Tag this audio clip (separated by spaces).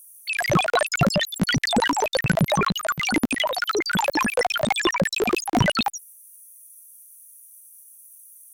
AI Artificial Artificial-Intelligence Computer-Tech Dehumanization Droid Film Filmmaker Foley Frontier Hal-2001-Odyssey Hi-Tech Low-Tech New-World-Order Power-Rangers R2D2 Robot Science-Fiction Star-Trek Star-Wars Tech Technology calculate computer space